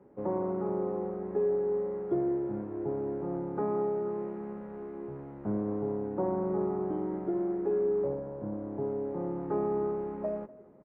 Relaxing Piano Music (Loop)
Remixed tracks:
Track: 53
Genre: Piano
I'm experimenting with 4th minor chord in the major scale. Still working for full music.
Chill, Music, Orchestra, Piano, Relaxing, String, Woodwind